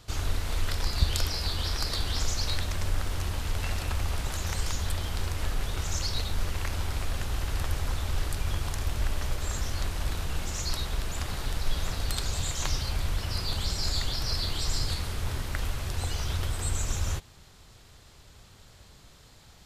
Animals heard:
Black-capped Chickadee, Common Yellowthroat, Ovenbird